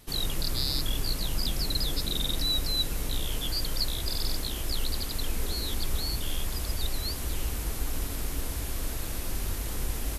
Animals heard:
Eurasian Skylark, Warbling White-eye